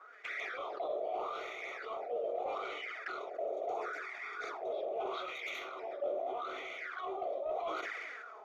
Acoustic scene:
bus